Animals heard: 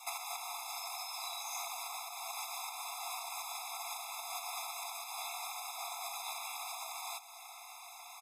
Black-throated Green Warbler, Red-eyed Vireo